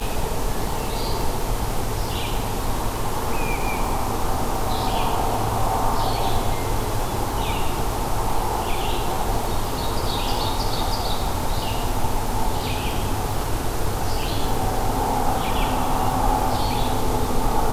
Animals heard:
Great Crested Flycatcher, Ovenbird, Red-eyed Vireo